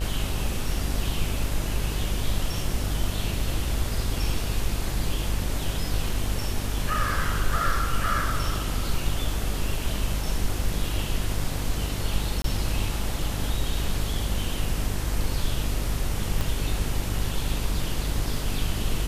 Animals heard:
American Crow, Ovenbird, Red-eyed Vireo